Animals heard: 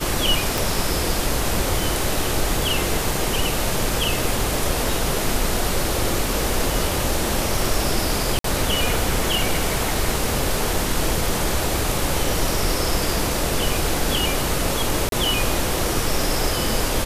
American Robin, Orange-crowned Warbler, Steller's Jay